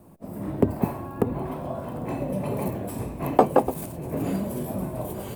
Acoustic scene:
crowded indoor